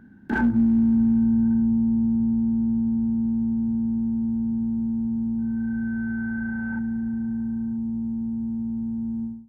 DJB 74 larsen
Some Djembe samples distorted
dark, noise, sfx, drone, distortion